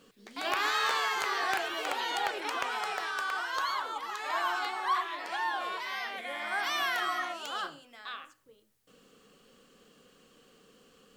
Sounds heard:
cheering, human group actions